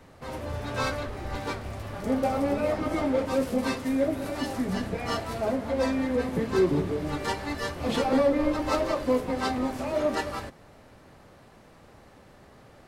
Sao Paulo Liberdade Forro 2014 10 12
Accordion player on a sidewalk of the Japanese quarter Liberdade, Sao Paulo, Brazil. He plays and sings a popular tune of the interior region of north-eastern Brazil, the so-called sertão, using a sound system with a strong echo effect. In the background one can hear the traffic sound of a big city, pedestrians walking by and talking.
xaxado, traffic, streetmusic, brasil, Sao-Paulo, forro, arrasta-pe, sanfona, nordeste, brazil, liberdade, city, people, town, street, accordion, field-recording, baiao, sidewalk, xote